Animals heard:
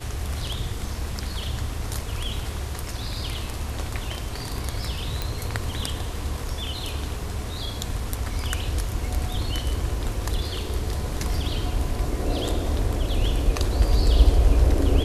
Eastern Wood-Pewee, Red-eyed Vireo